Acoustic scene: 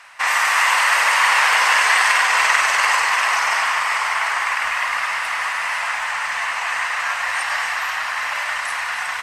street